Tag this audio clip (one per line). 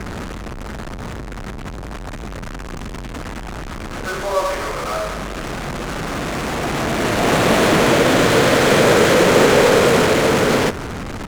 field-recording
binaural